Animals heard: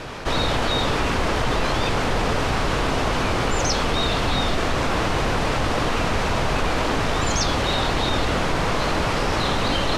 Green-tailed Towhee, Mountain Chickadee